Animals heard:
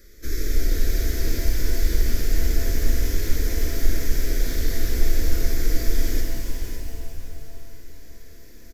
Ovenbird, Red-eyed Vireo